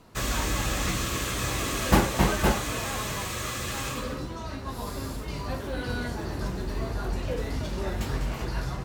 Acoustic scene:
cafe